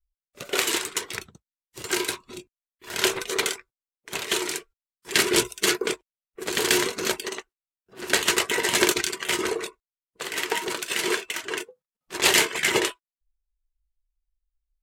Kitchen Cutlery Tub
Wooden/Plastic/Metal utensils being shaken in a metal tub.